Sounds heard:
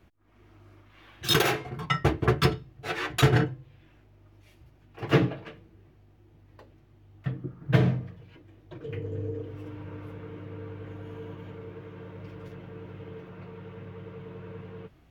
cutlery dishes, microwave